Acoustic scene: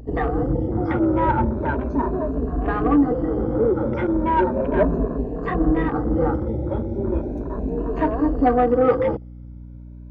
subway